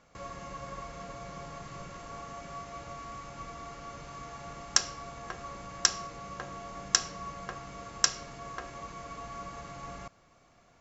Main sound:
valve